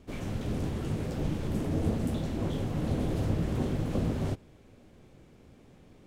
Distant Thunder Rumble Ambience
Distant thunderstorm recorded in my backyard.
Equipment that is used: Zoom H5 recorder + Audio-Technica BP4025 Microfoon.
distant, far, lightning, rain, raindrops, raining, rumble, thunder, thunderstorm, weather